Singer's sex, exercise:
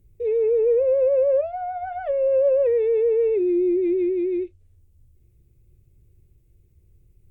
female, arpeggios